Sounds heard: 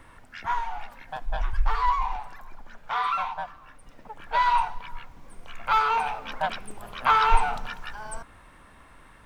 fowl, livestock and farm animals and working animals, animal